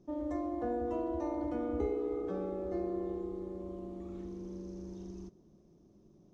outdoor piano harp 3
A junked upright piano sits in my yard, 15 feet away from the street curb. (Of course, I deliberately put it there:) It's been sitting there for about 3 years, occasionally shedding pieces of wood after seasonal changes, rain, etc. I occasionally record it, checking its detuning process. Sometimes, I'll play it with sticks, throw pine cones at it, stuff leaves and twigs between the strings. The samples here are just a small tidbit of what's played...perhaps I'll create an album entirely out of these recordings. Pardon the ambient sounds, but if you like it, perhaps I can synchronize my playing with (my backyard) eagle screeches when they choose to groove with me.
Piano-strings, Detuned-piano, Rusty-wires, Rusty-strings, la-Stephen-Scott, Detuned, beautiful-decay, Weathered-piano